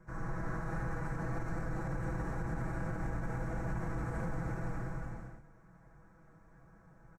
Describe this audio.
juice fridge
This is the sound of the juice refrigerator at the CoHo, a cafe at Stanford University.